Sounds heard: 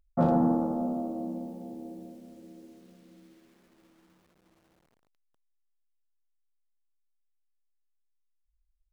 drum, percussion, musical instrument, music